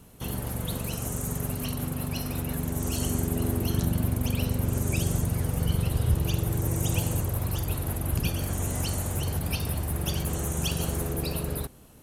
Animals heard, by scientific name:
Clinopsalta autumna